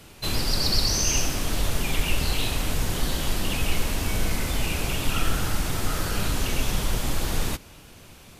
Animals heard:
American Crow, Black-throated Blue Warbler, Red-eyed Vireo, Wood Thrush